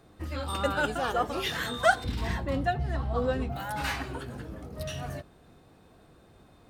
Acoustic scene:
crowded indoor